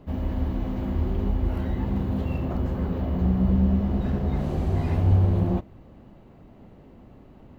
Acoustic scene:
bus